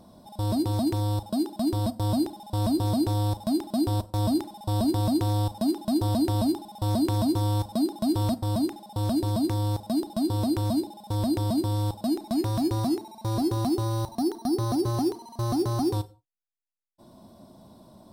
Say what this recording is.
GAMEBOY ATTACK FILL
112-bpm, 8-bit, arcade, bit, coco-jammmin, digital, EDM, electronic, fill, gameboy, lazer, lo-fi, moombahton, retro, synth, vintage